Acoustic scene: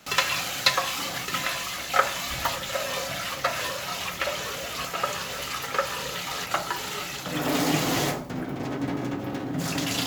kitchen